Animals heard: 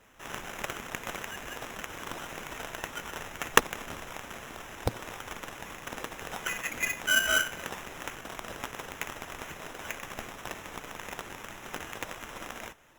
Iiwi